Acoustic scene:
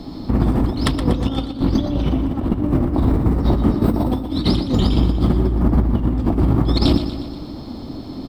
park